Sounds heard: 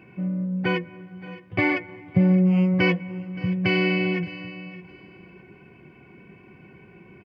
electric guitar, guitar, plucked string instrument, musical instrument, music